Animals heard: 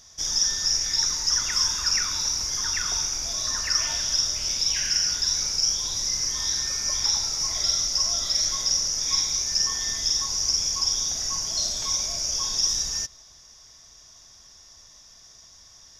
Collared Trogon, Gray Antbird, Plumbeous Pigeon, Russet-backed Oropendola, Screaming Piha, Thrush-like Wren